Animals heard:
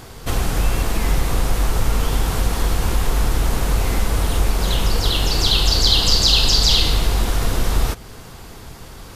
Ovenbird, Red-breasted Nuthatch